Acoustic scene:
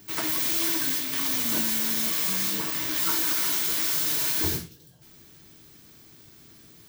restroom